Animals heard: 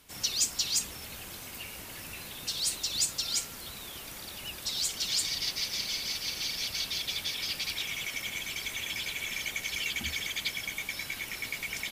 Brown Babbler, Variable Sunbird